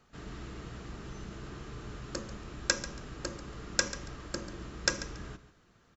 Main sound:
valve